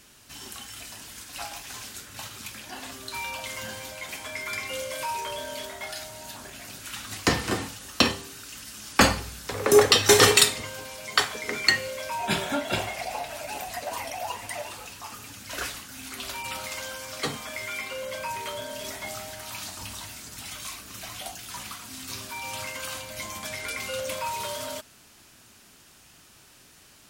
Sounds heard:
cutlery dishes, phone ringing, running water